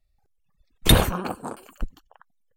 A (in my opinion) fantastic fleshy stabbing sound I made with a screwdriver jammed into mud, noises that came from my mouth, and a macheté scraped against another metal object.
gore, knife, screwdriver, stab